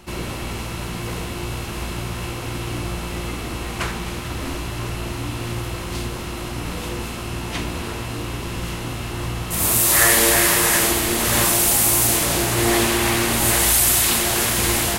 0334 Water machine
Machine with pressure water for cleaning. Motorbike. Jungang Market.
20120629
field-recording, korea, machine, market, seoul, water